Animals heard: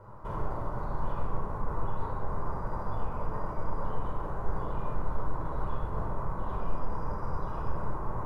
Dark-eyed Junco, Ovenbird, Red-eyed Vireo, Wood Thrush